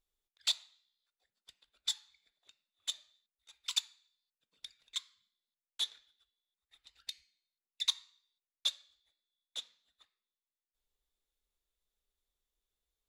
Short and sudden twisting of a glas opening against another one with a slightly smaller but fitting opening.
Possible use as fragments/sublayer in sounddesign.